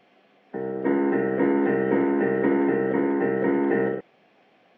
Scary Piano
Closer, Scary, Haunted, Horror, piano, Old, Creepy, Getting